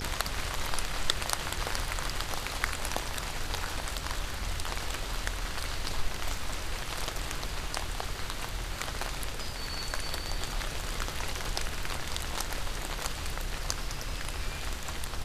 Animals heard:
Broad-winged Hawk